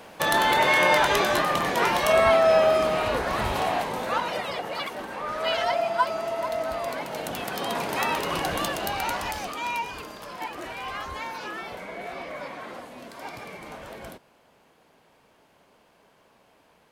Generic Crowd Noise
A short clip of some ambient sound noise captured during a parade in a town in Dublin on St. Patrick's Day 2016
ambient, chat, crowd, field-recording, parade